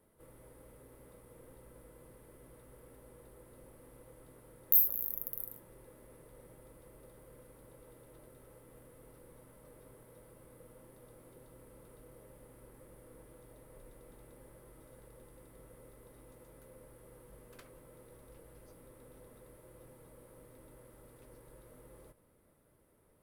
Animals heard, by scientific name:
Isophya longicaudata